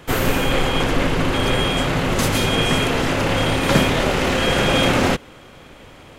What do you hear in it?
reversing moving trucks
Trucks moving back and forth during a training exercise. Could be used for a construction site or an emergency report. Some radios can be heard in the background.
field-recording, pan, moving, binaural, reverse, truck